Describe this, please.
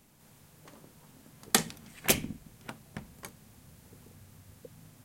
Opering/closing doors enough said!